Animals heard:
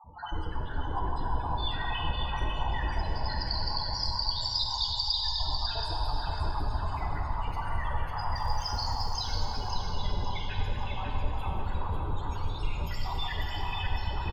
Chestnut-sided Warbler, Ovenbird, Pine Warbler, Red-eyed Vireo, Scarlet Tanager, Wood Thrush